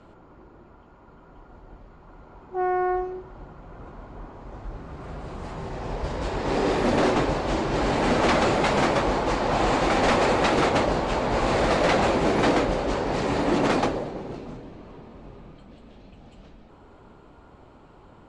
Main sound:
train